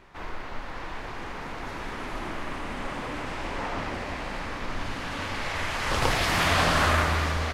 road and cars2
some cars pass the way at the nigth
recording Turkey/Ankara/Umitkoy 2008
road, cars